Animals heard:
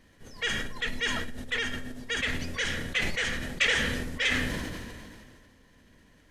Erckel's Francolin